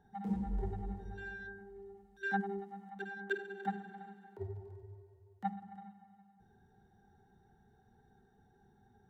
vibraphone sequence
vibraphone processed samples remix
sequence, vibraphone, transformation